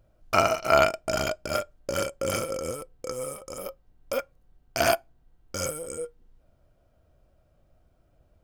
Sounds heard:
burping and eructation